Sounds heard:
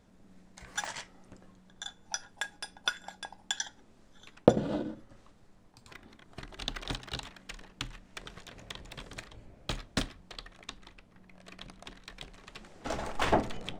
keyboard typing, window open close